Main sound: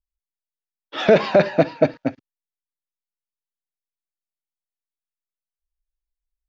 laughter